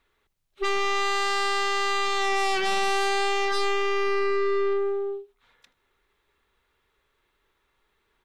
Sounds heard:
wind instrument and woodwind instrument, musical instrument, music